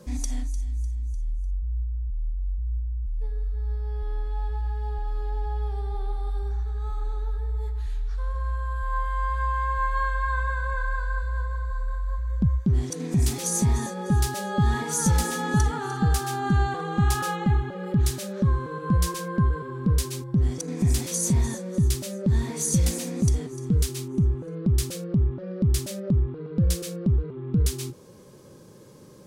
CHUCKING IT DOWN
This is part of the Electro Experimental. Peace and tranquillity with a lovely vocal (mild or Chilled TECHNO-HOUSE;).
and PSYCLE - recorded and developed October 2016. I hope you enjoy.